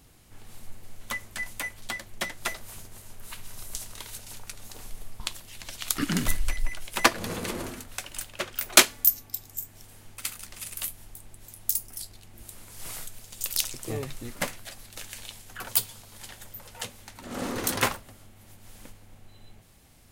atmo small market
Atmo in small market.
Recorded on ZOOM H4N
small, sound, market, asian